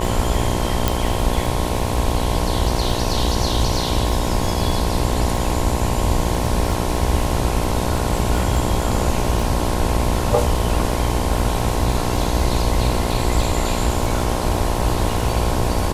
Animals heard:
Black-capped Chickadee, Northern Cardinal, Ovenbird